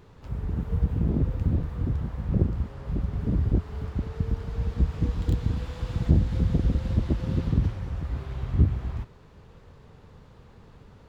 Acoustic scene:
residential area